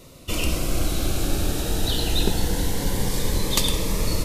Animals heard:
Red-eyed Vireo, Winter Wren